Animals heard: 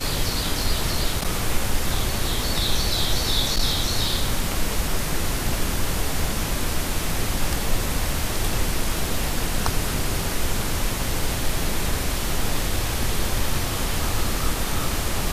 American Crow, Ovenbird